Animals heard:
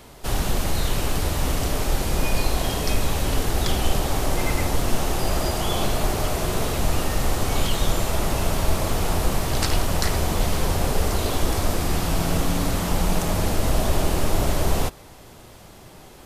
Blackburnian Warbler, Blue-headed Vireo, Hermit Thrush